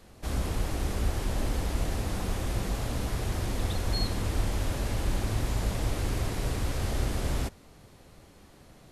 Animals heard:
Eastern Wood-Pewee